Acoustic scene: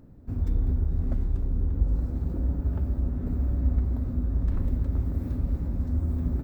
car